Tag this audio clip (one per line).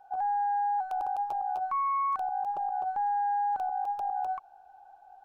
ambulance
horn
siren